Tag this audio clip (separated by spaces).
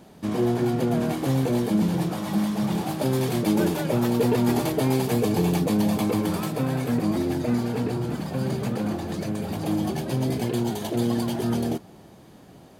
Marrakech el street north Jamaa africa